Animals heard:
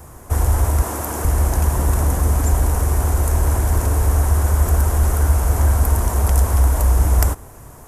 unidentified bird